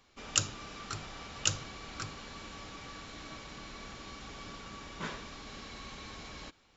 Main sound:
valve